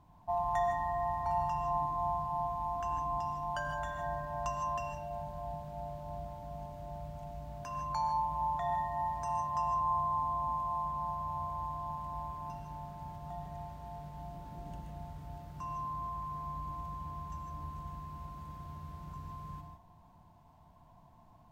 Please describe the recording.
Just some pretty wind chimes.